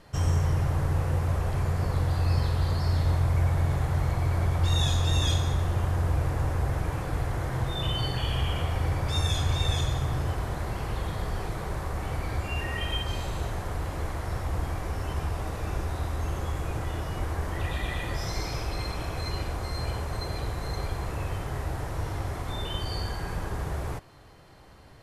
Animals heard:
Blue Jay, Common Yellowthroat, Wood Thrush